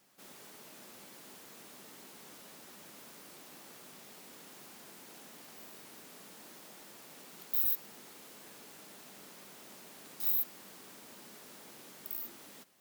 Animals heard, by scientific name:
Isophya modestior